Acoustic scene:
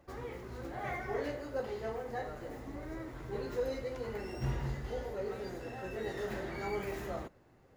cafe